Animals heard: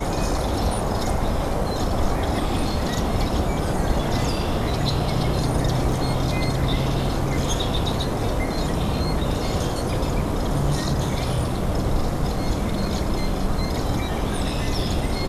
unidentified bird